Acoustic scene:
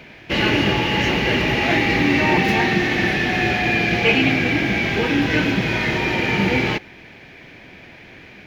subway